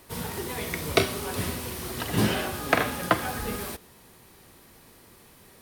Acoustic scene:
restaurant